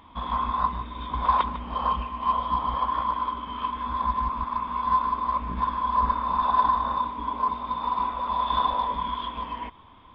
This is a simulation to a organic fluid song
liquid, medical, fluid, organic